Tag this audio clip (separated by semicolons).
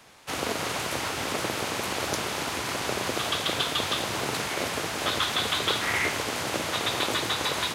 raindrop; Ubud; ambient; terrace; tropics; paddy; frog; Bali; tropical; shower; Indonesia; rice; night; Asia; peaceful; rain; meditation